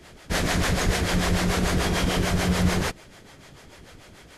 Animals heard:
Blue Jay